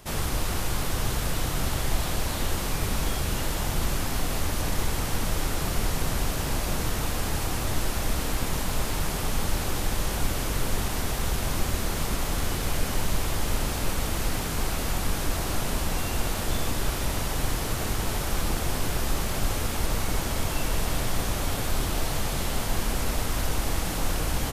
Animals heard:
Hermit Thrush, Ovenbird